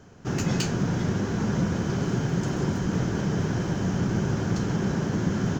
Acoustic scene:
subway